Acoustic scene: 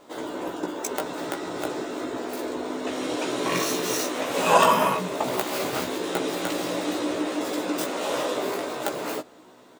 car